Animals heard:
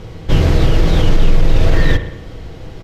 Erckel's Francolin, Eurasian Skylark